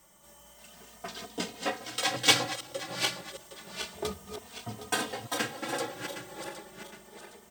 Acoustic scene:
kitchen